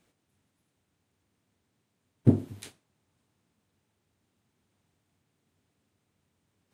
Objects Falls Table
Many sounds of objects falling in a table. Open a drawer and looking for papers. Binaural sensation. If you like it or it helps you in some ways, please give me stars :)